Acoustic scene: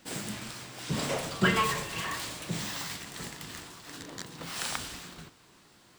elevator